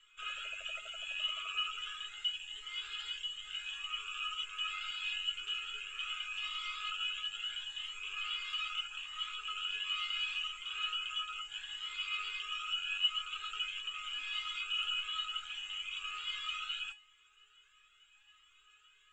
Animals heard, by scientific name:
Dendropsophus nahdereri, Leptodactylus latrans, Rhinella icterica, Scinax perereca, Sphaenorhynchus surdus